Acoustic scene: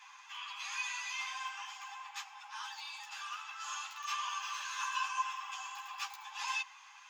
car